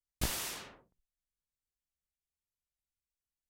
Poly800 Noize Explosion
Self created patch on my Korg Poly 800 MKI (inversed keys, as if that would matter ;))